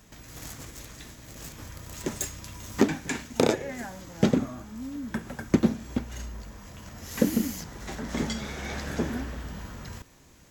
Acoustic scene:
restaurant